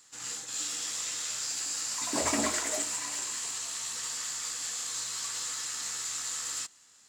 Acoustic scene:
restroom